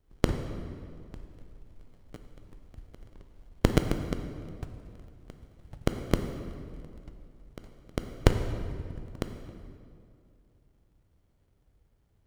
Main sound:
fire